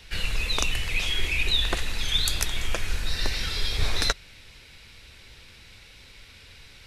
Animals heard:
Iiwi, Japanese Bush Warbler